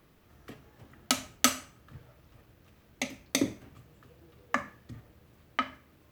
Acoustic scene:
kitchen